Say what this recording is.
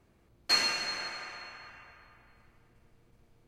Here's one from a series of 'clang' sounds, great for impact moments in trailers & commercials, or to layer up with other sounds. They are somewhat high-pitch, so they might mix well with low frequency drums and impact sounds.
Recorded with Tascam DR-40 built-in-mics, by hitting a railing with a pipe in a stairwell and adding a little bit more reverb in DAW.
clang, hit, impact, reverb, steel